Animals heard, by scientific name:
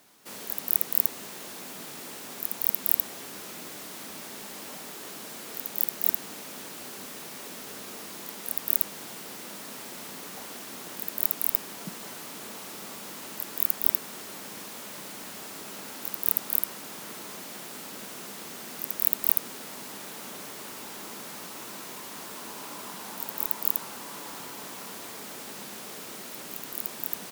Barbitistes yersini